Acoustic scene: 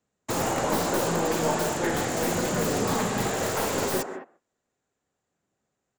subway station